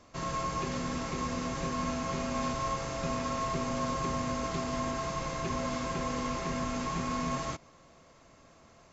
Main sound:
slide rail